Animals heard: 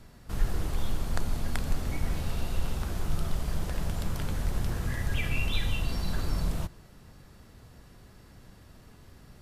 Blue-headed Vireo, Red-winged Blackbird, Swainson's Thrush, Yellow-rumped Warbler